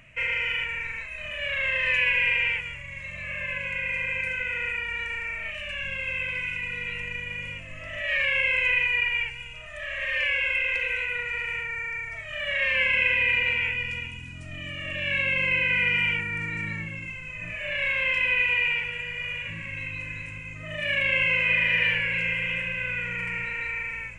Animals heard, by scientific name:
Ameerega picta, Physalaemus albonotatus